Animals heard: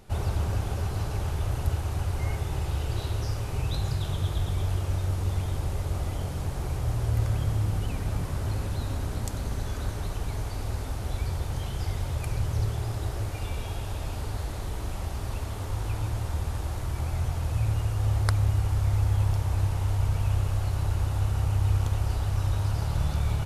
Northern Flicker, Song Sparrow, Wood Thrush